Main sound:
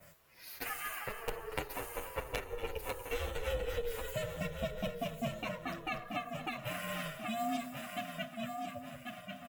laughter